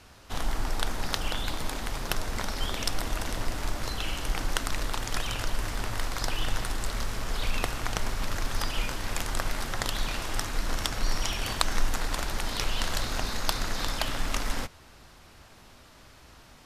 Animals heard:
Black-throated Green Warbler, Ovenbird, Red-eyed Vireo